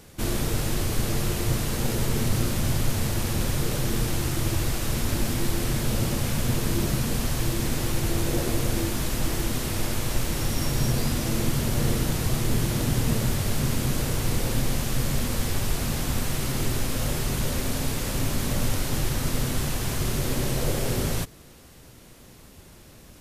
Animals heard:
Black-throated Green Warbler